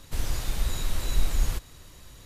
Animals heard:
Golden-crowned Kinglet, Mountain Chickadee